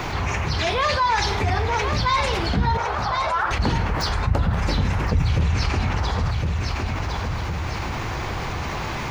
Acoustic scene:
park